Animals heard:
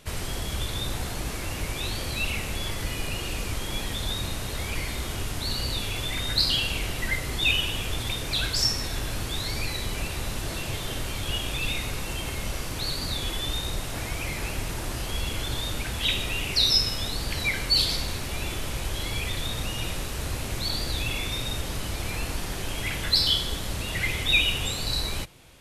Eastern Wood-Pewee, Gray Catbird, Great Crested Flycatcher